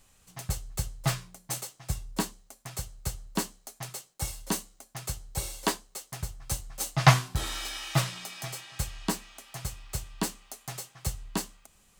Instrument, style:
drum kit, soul